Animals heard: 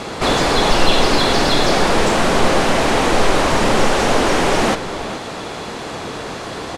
Ovenbird